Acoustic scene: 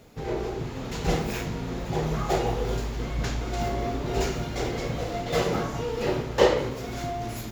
cafe